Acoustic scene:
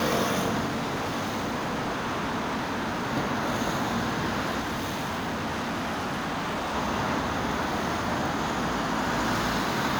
street